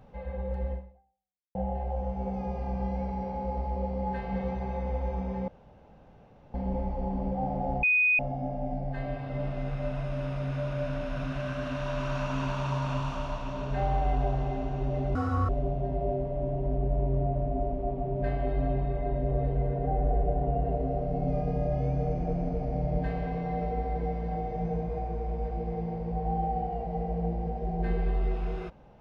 Scary night
Mysterious night at Halloween. Clocks and scary noises
dark, film, halloween, movie, night, Scary